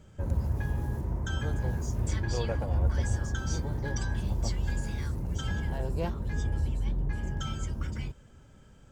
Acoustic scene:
car